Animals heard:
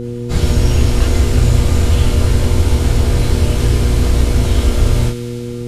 Black-and-white Warbler, Red-eyed Vireo